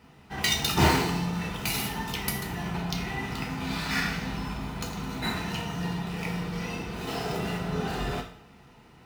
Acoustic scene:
restaurant